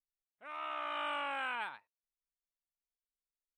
human roar 1
Roar recorded outside with noise removed
roar, scream